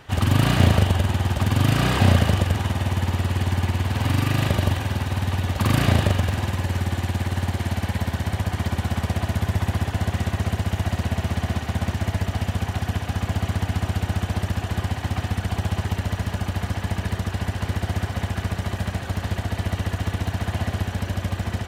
Motorcycle Yamaha Tenere 250CC Enduro Idle
250cc, acceleration, bike, close, Enduro, engine, exhaust, Idle, motorbike, motorcycle, sfx, transport